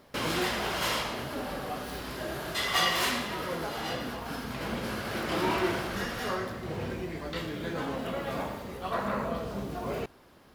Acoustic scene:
crowded indoor